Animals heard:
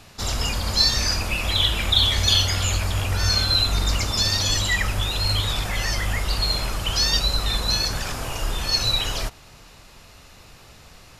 Gray-backed Camaroptera